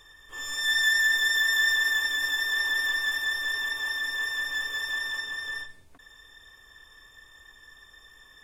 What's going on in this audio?
violin arco vib A5
violin arco vibrato